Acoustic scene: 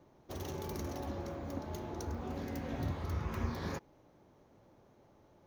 street